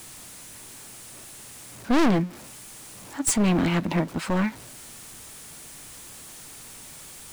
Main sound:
speech